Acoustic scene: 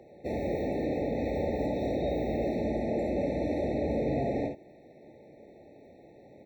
subway station